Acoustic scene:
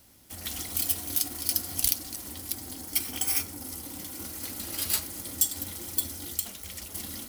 kitchen